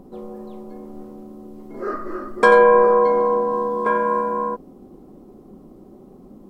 Handcrafted bells make beautiful sounds.